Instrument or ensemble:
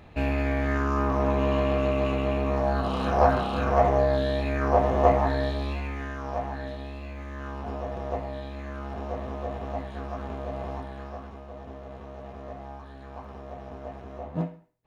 didgeridoo